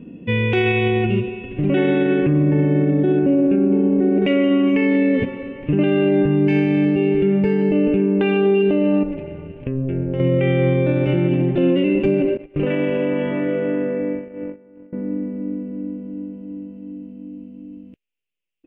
This is electroguitar composition, etude, where i played light open-chords. Record in Cubase, through "presonus inspire 1394", whith using reverb (Electro-Harmonix holy grail plus)guitar pedal. Melodical.
Chords, clean, echo, electric-guitar, electroguitar, Etude, experimental, melodic, melodical, music, reverb, reverberation, sample, song